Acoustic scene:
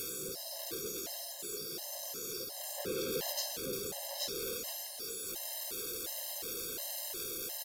bus